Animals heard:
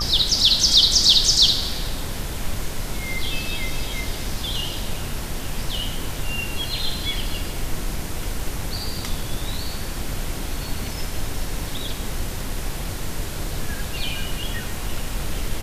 Blue-headed Vireo, Eastern Wood pewee, Hermit Thrush, Ovenbird